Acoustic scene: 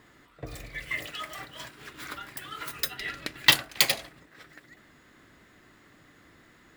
kitchen